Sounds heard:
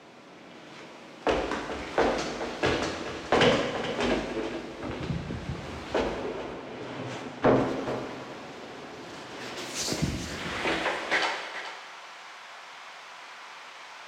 footsteps